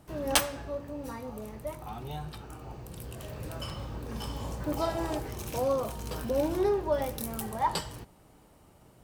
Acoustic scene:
restaurant